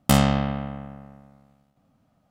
clavinova sound sample